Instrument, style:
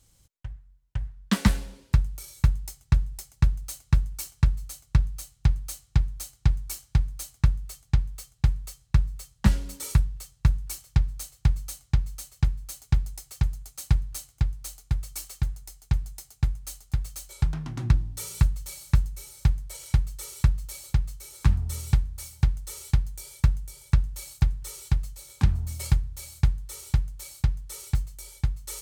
drum kit, dance